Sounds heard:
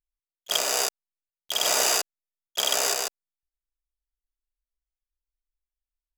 mechanisms